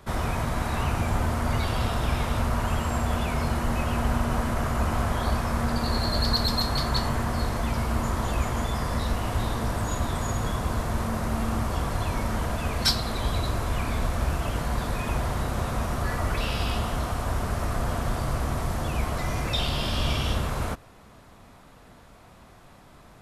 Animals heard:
Red-winged Blackbird, Song Sparrow